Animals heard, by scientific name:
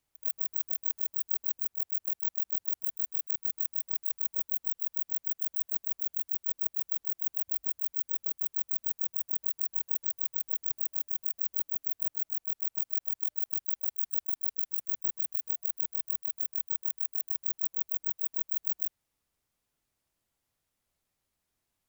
Metrioptera brachyptera